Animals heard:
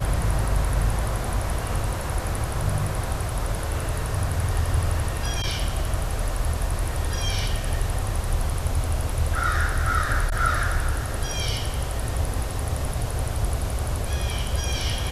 American Crow, Blue Jay